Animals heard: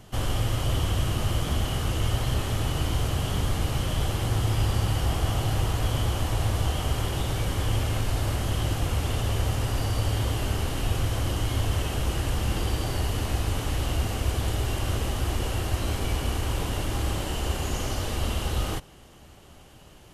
Canada Goose